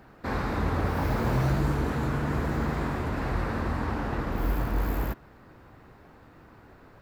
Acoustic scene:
street